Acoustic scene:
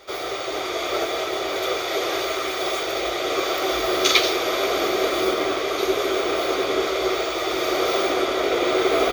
bus